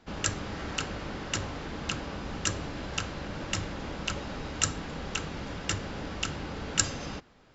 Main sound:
valve